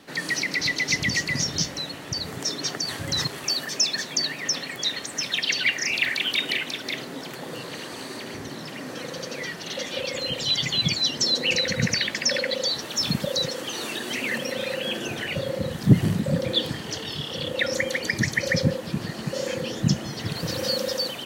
Kwade Hoek songbirds and others
Chiffchaff, nightingale and many other birds singing their springsong in the dune valley at Kwade Hoek on the Dutch isle of Goeree.
Recorded with iPhone 5s on May 15th 2015.
birds, birdsong, dune-valley, field-recording, nature, spring